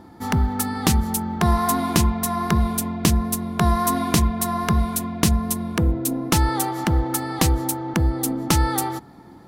ARTE ELECTRONICO -110 LOOP
synths: Ableton live,komtakt,Silenth1,Reason-
club, bass, electro, house, techno, dance, original, track, electronic, bounce, effect, loop, rave, piano, sound, trance, voice, ambient, music